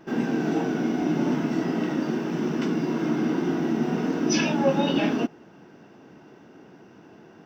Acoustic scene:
subway